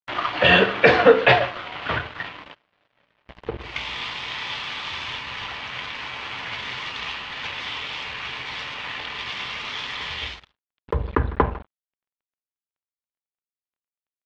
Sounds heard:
running water, toilet flushing